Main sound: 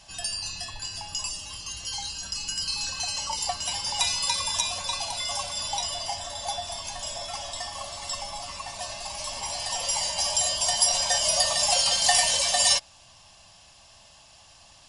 sheep or goat bleat